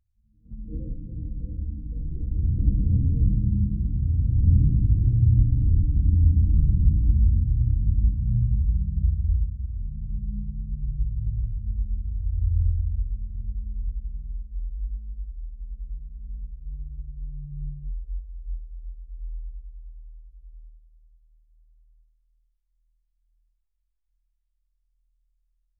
a stone sample (see the stone_on_stone sample pack) processed in SPEAR by prolonging, shifting, transforming the pitch and duplicating the partials